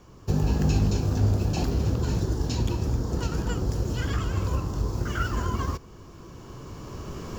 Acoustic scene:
residential area